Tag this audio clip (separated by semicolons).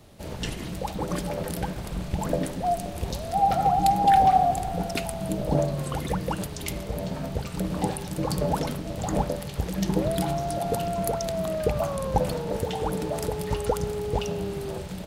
bats; owl; cave; cauldron